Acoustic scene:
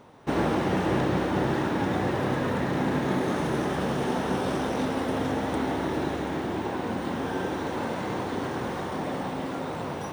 street